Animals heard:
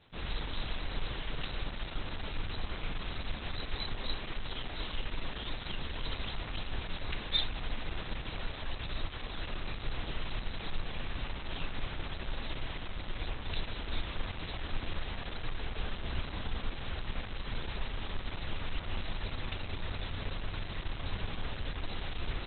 Eurasian Skylark, Hawaii Amakihi